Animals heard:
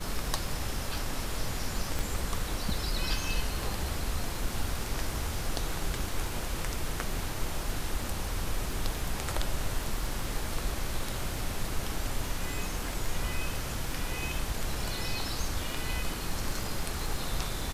Blackburnian Warbler, Magnolia Warbler, Red-breasted Nuthatch, Winter Wren, Yellow-rumped Warbler